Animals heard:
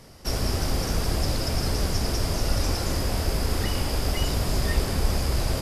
Eastern Kingbird, Yellow-bellied Sapsucker